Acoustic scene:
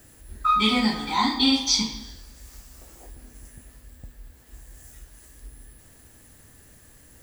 elevator